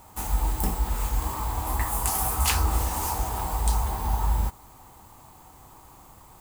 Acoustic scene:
kitchen